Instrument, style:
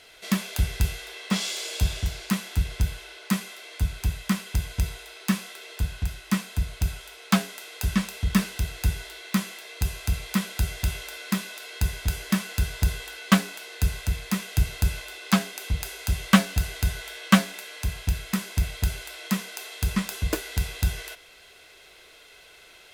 drum kit, rock